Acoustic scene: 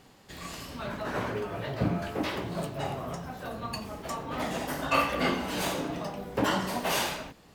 crowded indoor